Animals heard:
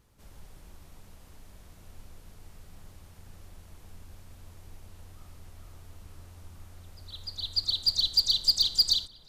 Ovenbird